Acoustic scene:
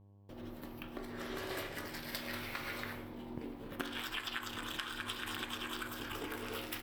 restroom